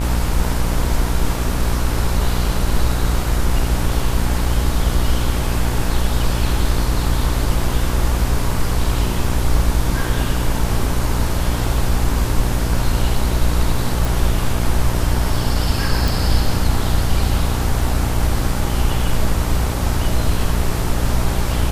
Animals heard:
Common Yellowthroat, Pine Warbler